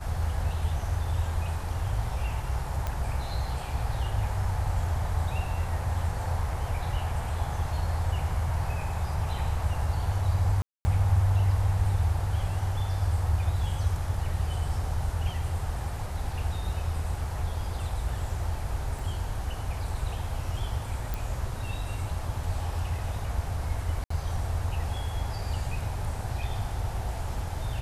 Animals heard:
Gray Catbird